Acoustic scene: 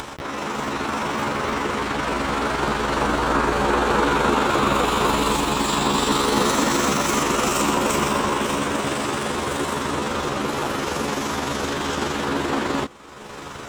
street